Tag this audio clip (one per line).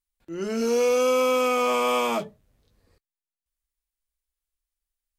666moviescreams
Beard
Cridant
Crit
Fantasma
Ghost
Gritando
Grito
Hombre
Home
Male
Monster
Monstre
Monstruo
Oso
s
Scream
Screaming